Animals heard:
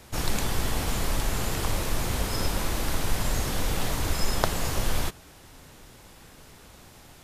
Black-capped Chickadee, Unknown